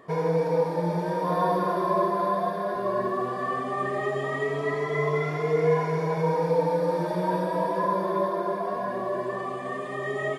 Random Ghost, Shepard's Tone type of audio
ghostly, shepard